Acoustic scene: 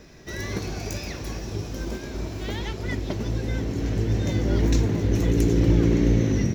residential area